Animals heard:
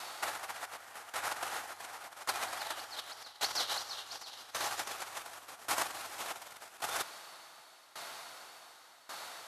Ovenbird